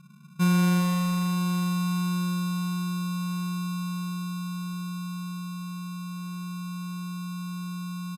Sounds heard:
bass guitar, guitar, plucked string instrument, musical instrument, music